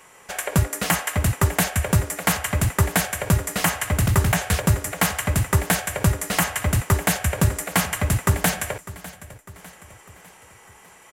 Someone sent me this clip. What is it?
fs drum loop 175
dnb, drum, loops